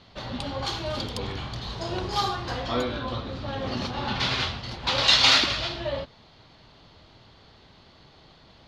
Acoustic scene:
restaurant